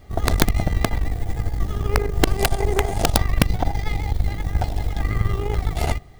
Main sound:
mosquito